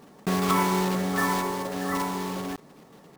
dist piano fragment 1
My Casio synth piano with distortion and echo applied. An excerpt from a longer recording.